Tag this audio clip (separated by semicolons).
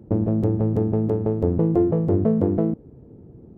loop; 91; bpm; synth